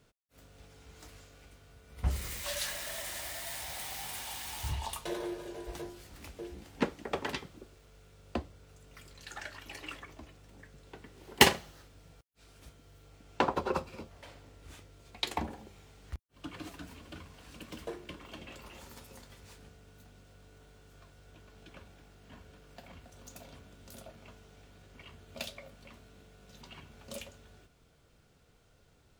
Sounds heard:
coffee machine, running water